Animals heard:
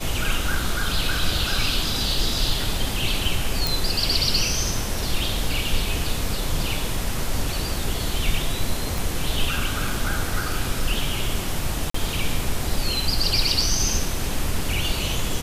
American Crow, Black-and-white Warbler, Black-throated Blue Warbler, Eastern Wood pewee, Ovenbird, Red-eyed Vireo